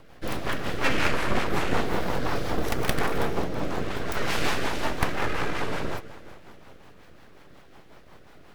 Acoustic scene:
cafe